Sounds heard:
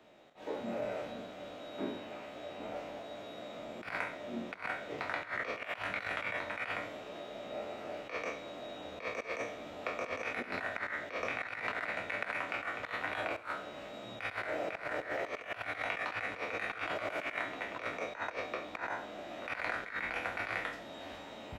keyboard typing, vacuum cleaner